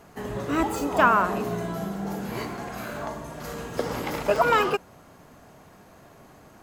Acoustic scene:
cafe